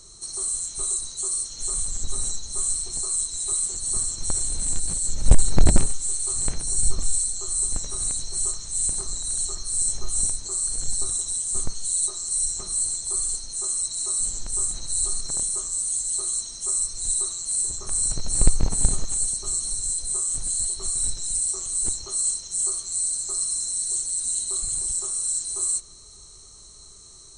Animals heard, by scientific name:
Boana faber